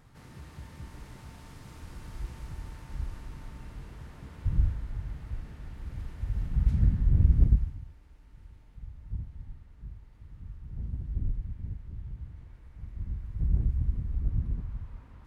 Bus Station - 2
Cannock Soundscape. Recorded on 23/05/2020 at 6pm.